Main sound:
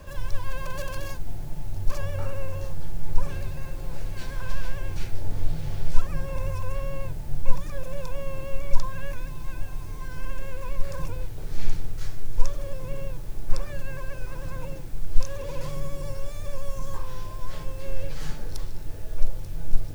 mosquito